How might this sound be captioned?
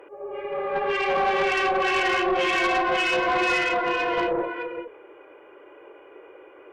Melting Drain
Great melting sound effect or even used as a Nightmare Siren.
80s, 90s, Drain, Effects, Horror, Nightmare, Sci-Fi, SFX, Siren, Sound-Effect, Synthetic